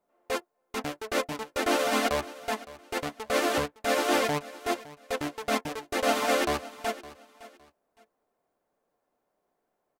D Minor Solo Synth Funk Loop 110bpm
Funky solo saw synth loop to beef up your groovy track! I've made one in every minor key, all at 110bpm for maximum percussive funk!
synth, funk, loop